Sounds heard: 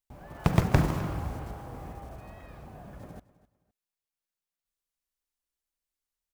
crowd, cheering, fireworks, human group actions, explosion